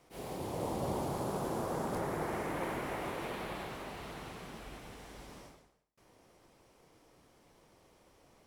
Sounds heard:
waves and surf, ocean, water